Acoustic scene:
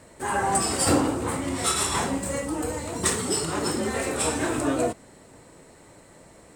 restaurant